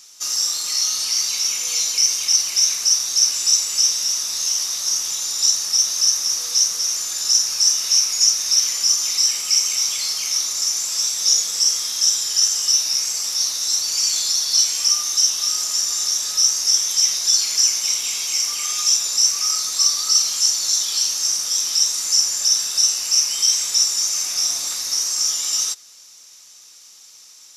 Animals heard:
Bluish-fronted Jacamar, Chestnut-winged Foliage-gleaner, Undulated Tinamou, White-winged Becard, unidentified bird